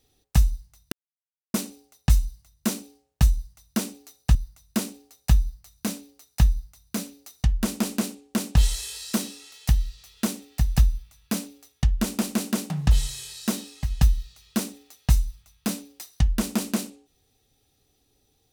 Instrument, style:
drum kit, rock